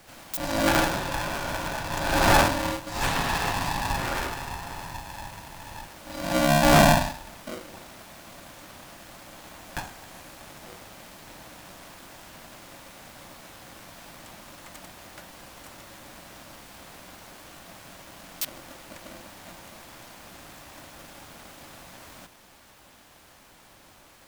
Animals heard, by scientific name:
Odontura aspericauda